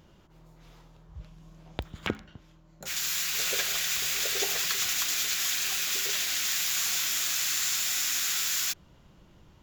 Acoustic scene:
restroom